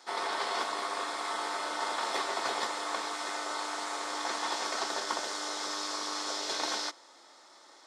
tube radio shortwave longwave noise interference lightning strikes
Listening to the shortwave during a thunder storm, you can hear the lightning strikes introduce short static noises to the signal, captured on an old tube radio with a long antenna.